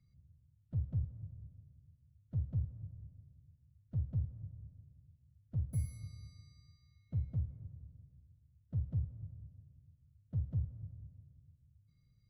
Eerie Slow Motion Effect
A small music sample designed to create an eerie slow-motion effect. It can be looped but has a blank space at the end that would need to be cut off; you can request for me to do it and upload as a separate sound. Created on the music-making program "Musescore"; contains bass drums and triangle.
creepy, music-samples, eerie, horror, slow-motion, scary